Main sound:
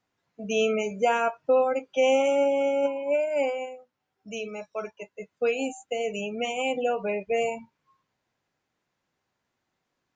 sigh